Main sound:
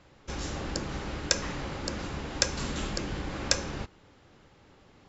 valve